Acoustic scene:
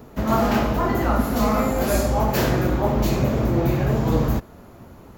cafe